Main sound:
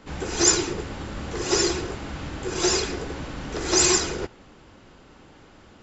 slide rail